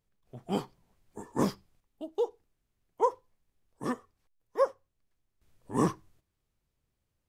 Sebastian Denzer - Monkey
Different emotions of a cartoon/anime style monkey in a war game.
shout, ape, speak, game, voice, character, animal, cartoon, language, monkey, english, scream